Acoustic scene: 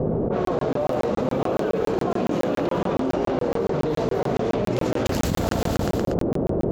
crowded indoor